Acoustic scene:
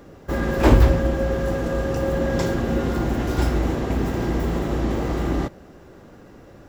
subway